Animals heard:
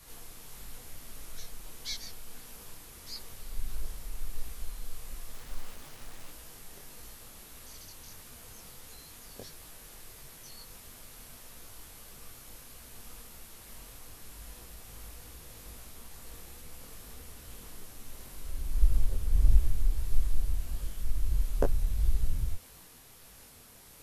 Hawaii Amakihi, Warbling White-eye